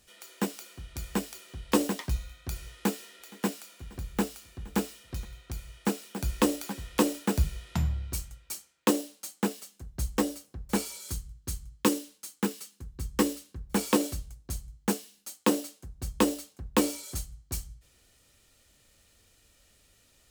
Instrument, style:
drum kit, funk